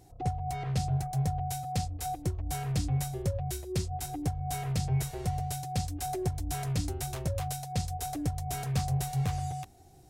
Metallic Beat 3
A complex beat that sounds metallic.